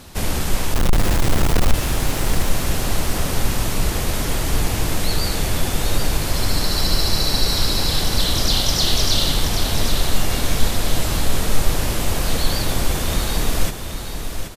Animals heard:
Eastern Wood pewee, Ovenbird, Pine Warbler, Wood Thrush